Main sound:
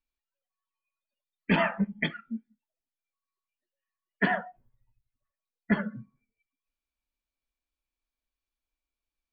cough